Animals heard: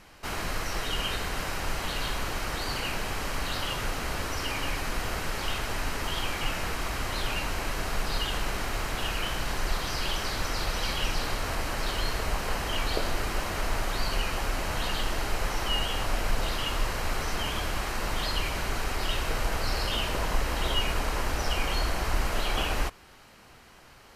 Ovenbird, Red-eyed Vireo